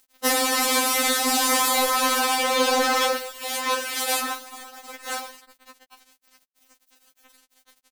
gravel sliding around 7
Foley SFX produced by my me and the other members of my foley class for the jungle car chase segment of the fourth Indiana Jones film.
gravel, sliding